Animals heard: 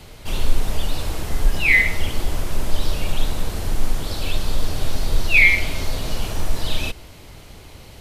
Chestnut-sided Warbler, Ovenbird, Red-eyed Vireo, Veery